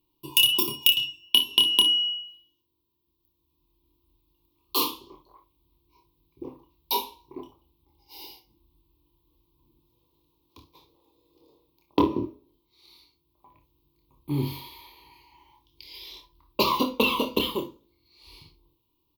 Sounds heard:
cutlery dishes